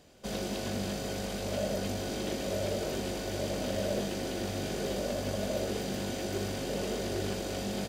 Recorded from the immediate vicinity of the fridge's backside. Noises and sighs mix with a purring compressor.